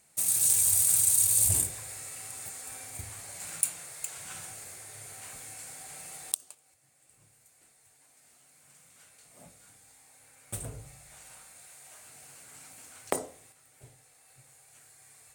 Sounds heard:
cutlery dishes, running water, vacuum cleaner, wardrobe drawer open close